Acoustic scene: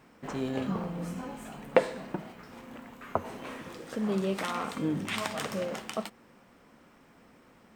crowded indoor